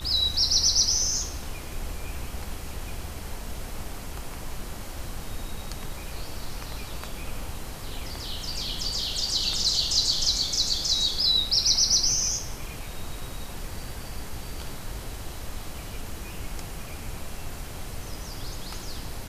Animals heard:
American Robin, Black-throated Blue Warbler, Chestnut-sided Warbler, Mourning Warbler, Ovenbird, White-throated Sparrow